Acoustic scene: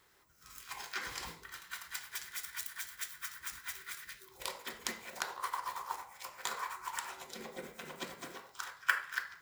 restroom